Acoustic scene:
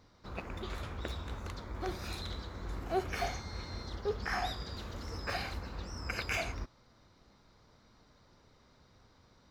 park